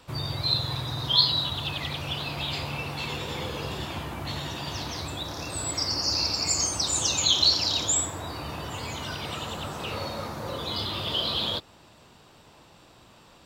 Kelburn 6pm Sunday,